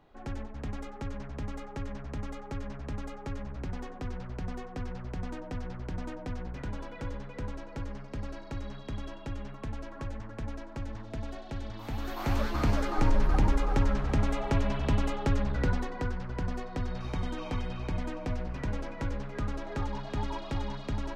Game loop for underwater music for level 3 'Ocean Turtle Coral Reef' (Sân Hô Rùa Biển - ปะการังเต่า) of game Đôn Hổ. Create use Garageband and World Music and Remix Tools Jam Pack. 2018.06.04 14:55